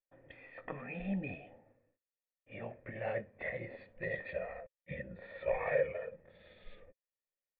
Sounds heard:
whispering, human voice